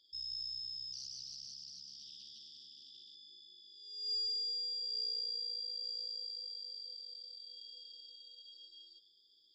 Eerie alien sound created with Alien Artifact VST synth and Ice FX filter. This is a seamless ambient loop intended for sci-fi games or creepy alien abduction horror movies. Part of my upcoming Alien Factory soundpack.
What is Ice FX? It's a special form of reverb filter which makes samples sound like cold ice, metallic hissing or whistling.